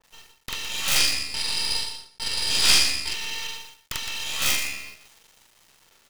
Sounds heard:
alarm